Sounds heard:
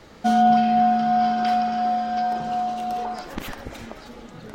bell